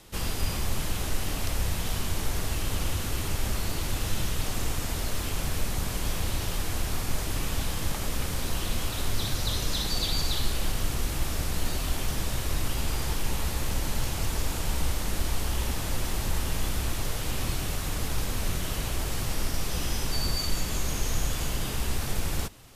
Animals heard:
Black-throated Green Warbler, Ovenbird, Unknown